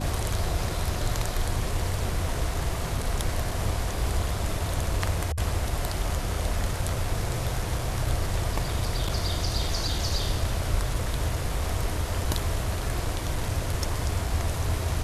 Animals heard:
Ovenbird